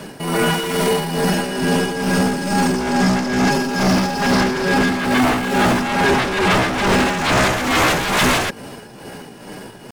A dark, glitchy ambient soundscape made in FL Studio.